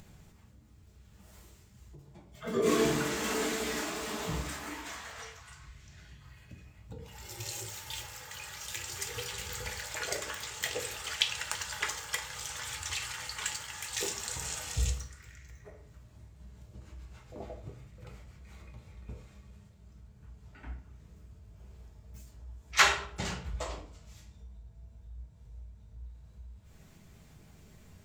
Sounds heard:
door open close, running water, toilet flushing